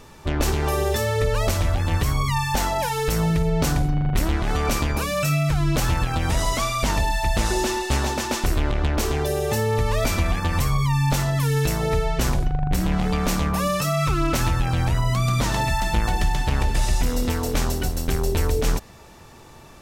Original music at 112 BPM Key of D. Composed while thinking only pure thoughts.
BPM, Drums, Synth, loop, Electro, 112, Music, Bass